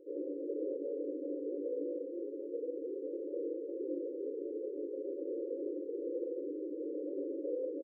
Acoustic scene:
crowded indoor